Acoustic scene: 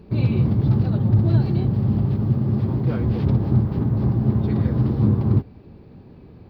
car